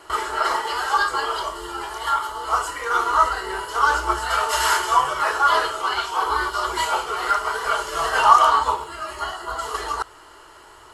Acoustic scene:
crowded indoor